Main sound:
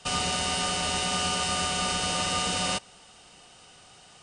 pump